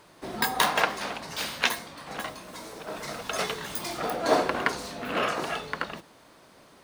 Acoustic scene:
restaurant